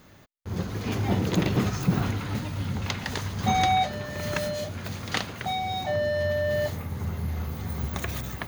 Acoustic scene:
bus